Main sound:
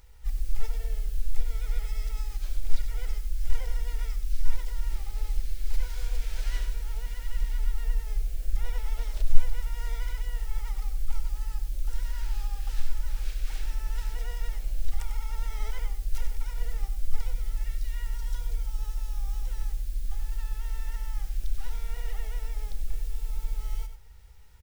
mosquito